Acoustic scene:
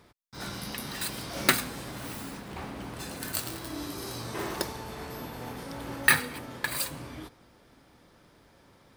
restaurant